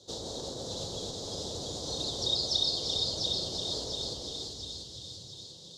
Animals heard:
Hermit Thrush, Mourning Warbler, Red-eyed Vireo